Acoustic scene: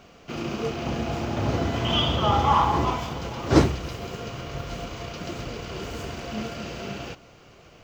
subway